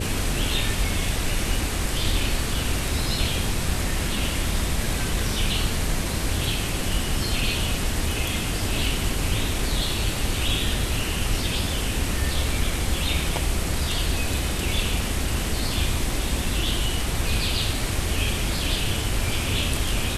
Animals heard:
Red-eyed Vireo, Scarlet Tanager